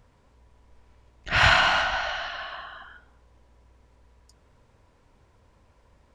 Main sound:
sigh